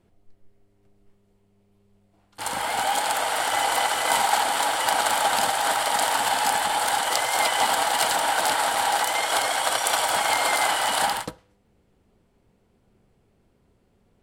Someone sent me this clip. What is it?
This is the sound of me recording a Coffee Bean Grinder up close.
Recorded on a Tascam DR-40.